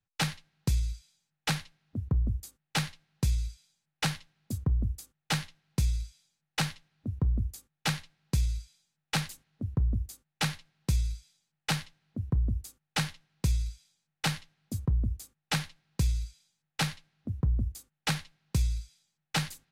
Hip Hop Drum Loop 24
Great for Hip Hop music producers.
beat, drum, hip-hop, loop, sample, sound-pack